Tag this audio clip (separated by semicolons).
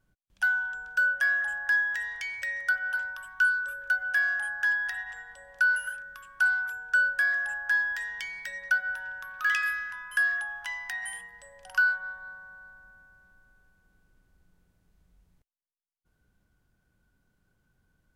chime; pop-goes-the-weasel; music-box